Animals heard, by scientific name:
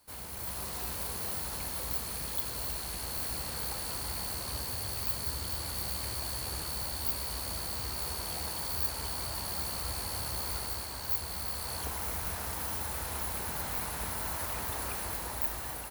Pteronemobius lineolatus